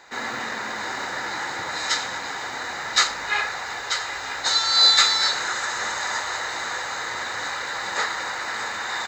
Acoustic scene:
bus